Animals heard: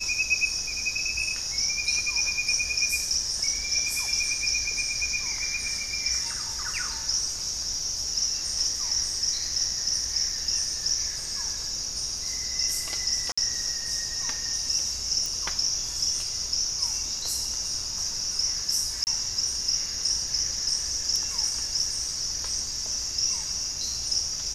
Barred Forest-Falcon, Black-faced Antthrush, Buff-throated Woodcreeper, Gray Antbird, Hauxwell's Thrush, Thrush-like Wren